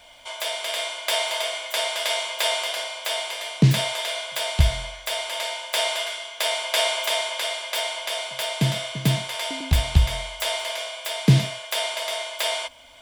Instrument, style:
drum kit, jazz